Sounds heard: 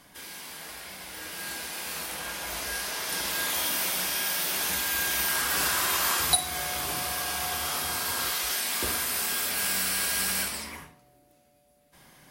bell ringing, vacuum cleaner